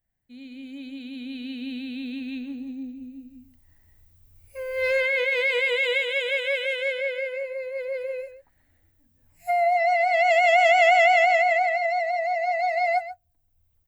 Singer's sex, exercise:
female, long tones